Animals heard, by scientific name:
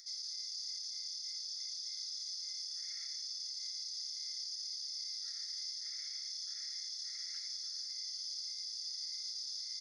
Boana albopunctata